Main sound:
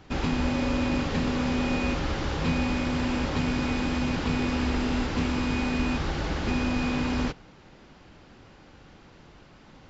slide rail